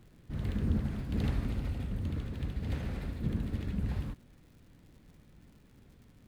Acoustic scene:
bus